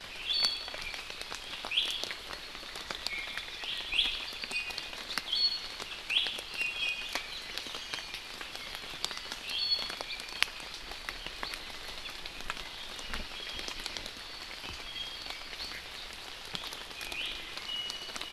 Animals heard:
Iiwi